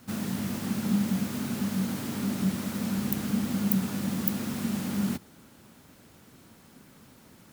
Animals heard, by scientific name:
Tylopsis lilifolia